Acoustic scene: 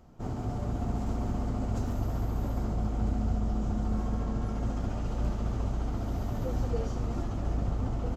bus